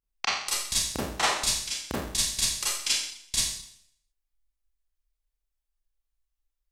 static-like percussive drum sounds
drum, fx, hat, percussion, pick, sharp, static